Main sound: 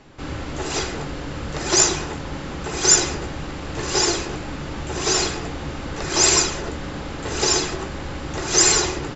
slide rail